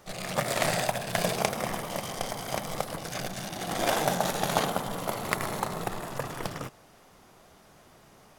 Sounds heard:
skateboard, vehicle